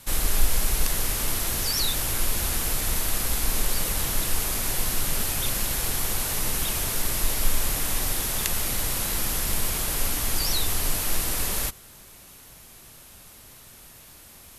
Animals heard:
Hawaii Amakihi